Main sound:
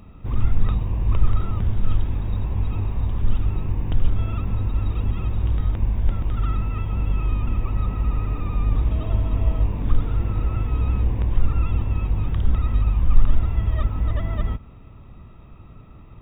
mosquito